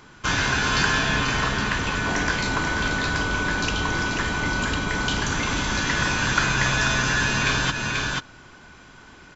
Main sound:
pump